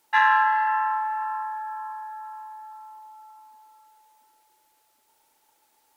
Gas-bottle - Clang
Gas bottle (20 kg) hit with a hose coupler once.
2bar, 80bpm, bottle, bright, gas, hollow, metal, metalwork, steel, tools